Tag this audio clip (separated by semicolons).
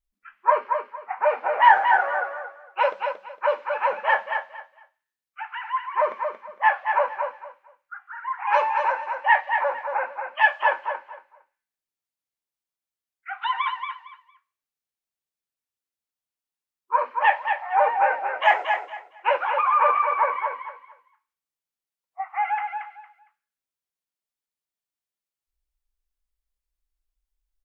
annoying; barking-dog; canine; coyote; desert-night-sounds; field-recording; fight; loopable